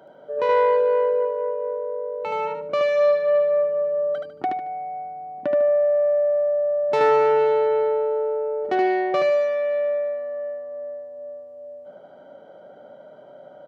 guitar harmonics
acid, apstract, classical, funk, fusion, groovie, guitar, harmonics, jazz, jazzy, licks, lines, pattern